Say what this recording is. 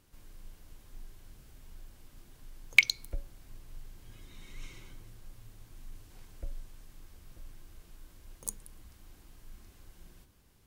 Water drops 1
Some water drops in a bowl, made manually with a spoon (and love).
Recorded on a Zoom H4N and a large membrane cardioid mic.